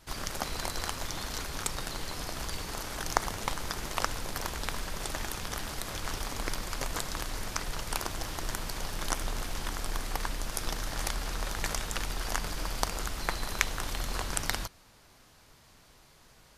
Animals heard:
Winter Wren